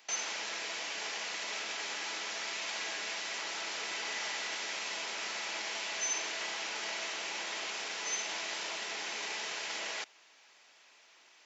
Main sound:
fan